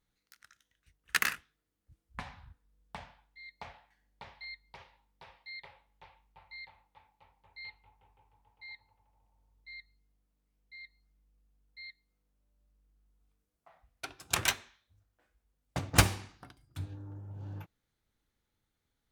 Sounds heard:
bell ringing, microwave